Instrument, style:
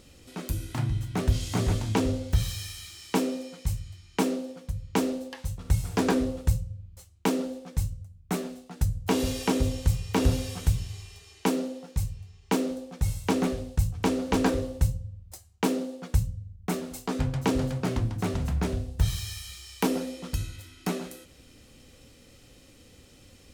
drum kit, funk